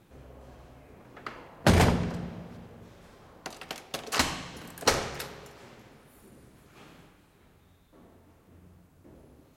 Prison cell door open and close // Vankikopin ovi auki ja kiinni
Prison cell door open and close, fading footsteps in the corridor.
Vankikopin ovi auki ja kiinni, etääntyvät askeleet käytävässä.
Paikka/Place: Suomi / Finland / Helsinki, keskusvankila / Central prison
Aika/Date: 23.08.1978
Kiinni, Yleisradio, Field-Recording, Door, Lock, Vankila, Yle, Open, Selli, Auki, Ovi, Finnish-Broadcasting-Company, Cell, Finland, Jail, Close, Prison